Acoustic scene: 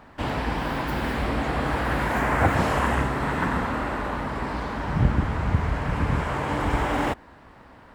street